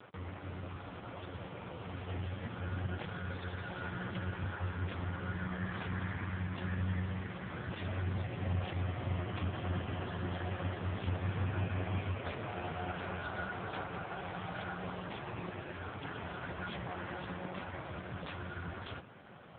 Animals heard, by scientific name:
Pholidoptera griseoaptera